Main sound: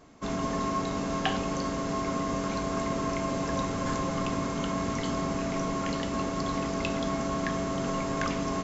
pump